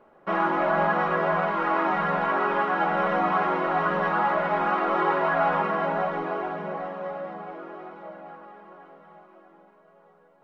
ae pulsePad 70bpm
70 bpm. Key unknown. Created in Reason.
70bpm, pad, pulse, space, spacey, synth